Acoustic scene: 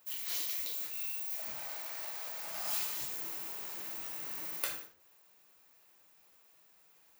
restroom